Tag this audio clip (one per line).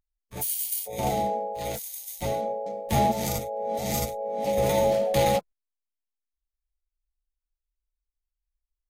electronica
sliced